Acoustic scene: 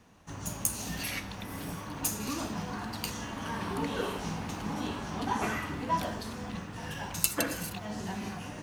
restaurant